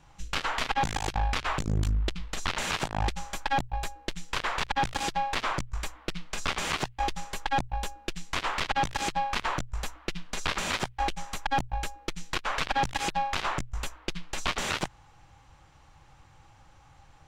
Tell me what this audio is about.
Distorted karaoke machine loop 1
Playing the yocto drum machine through a busted karaoke machine I found at a flea market. Very distorted sound, should loop perfectly, 8 bars. First loop
808, bass, beat, circuitbending, distortion, diy, drum, electronic, electronics, glitch, karaoke, lofi, loop, machine, mod, noise, percussion, yocto